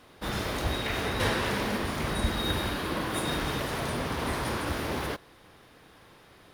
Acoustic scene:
subway station